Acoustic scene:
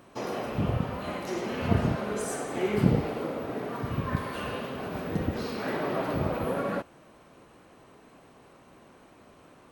subway station